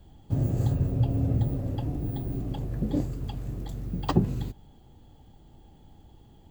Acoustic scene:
car